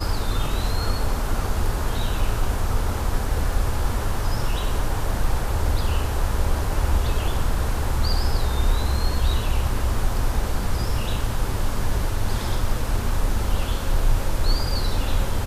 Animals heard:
Eastern Wood pewee, Red-eyed Vireo